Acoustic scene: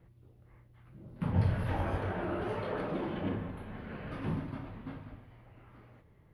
elevator